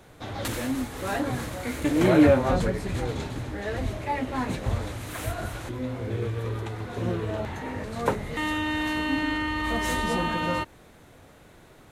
Paris Funicular, outside and inside.